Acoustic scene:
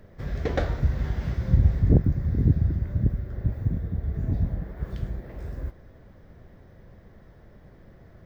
residential area